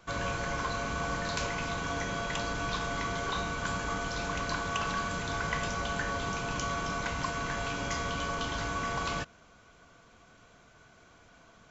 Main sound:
pump